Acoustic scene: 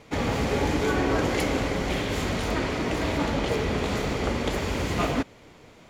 subway station